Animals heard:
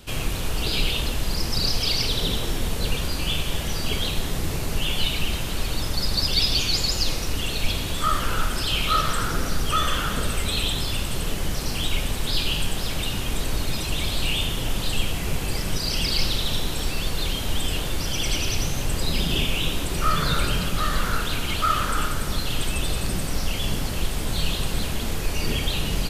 American Crow, Black-throated Blue Warbler, Chestnut-sided Warbler, Mourning Warbler, Red-eyed Vireo, Rose-breasted Grosbeak, Veery